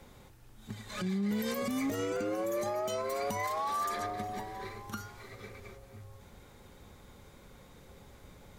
Horror Guitar. Confusion.